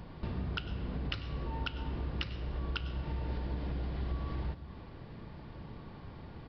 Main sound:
valve